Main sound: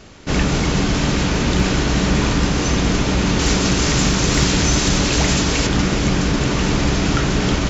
pump